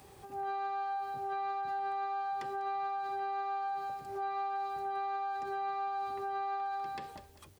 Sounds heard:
organ, keyboard (musical), musical instrument, music